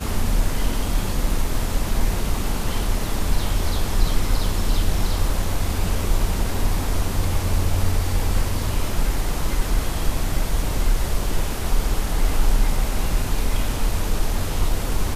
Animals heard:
Ovenbird